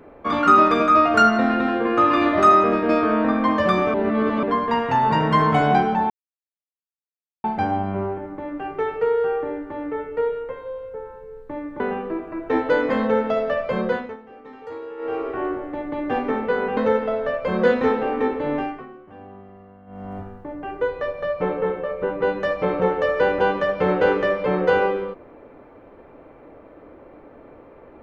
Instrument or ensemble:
solo piano